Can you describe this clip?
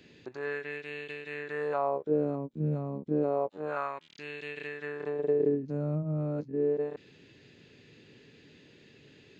generated using a speech synthesis program, using random syllables and letters. filtered high-end noise and added light reverb. Slowed, stretched and filtered again for noise. added heavy phaser.